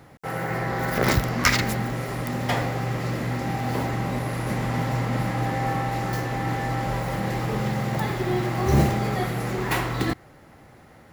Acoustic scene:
cafe